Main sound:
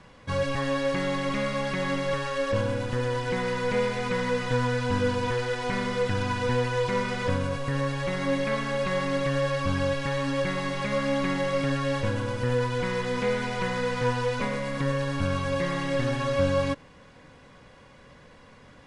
singing